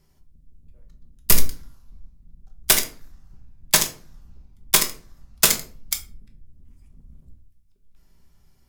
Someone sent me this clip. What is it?
An AK-47 firing a few times
Recorded with a Tascam dr-05